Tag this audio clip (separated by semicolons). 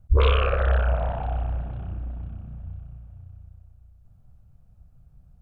creepy; horror; low; scary; sinister; sting; synth; thrill